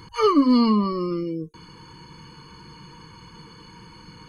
lol i record my voice while playing video games now so that i can save certain things i say, you know, for REAL reactions to use for cartoons and stuff. a lot of my voice clips are from playing games with jumpscares, and that's where my screams and OOOOOOOHs come from. i used to scream ALL the time when playing jumpscare games, but now it's turned into some weird growl thing or somethin, i dunno. so yeah, lots of clips. there are tons of clips that i'm not uploading though. they are exclusively mine!
and for those using my sounds, i am so thrilled XD
woman, english, jump, exclamation, startled, scared, talk, speak, female, scare, voice